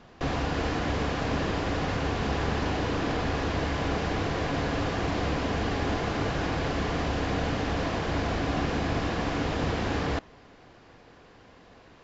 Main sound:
fan